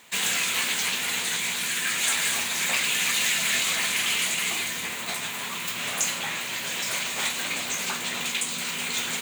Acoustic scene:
restroom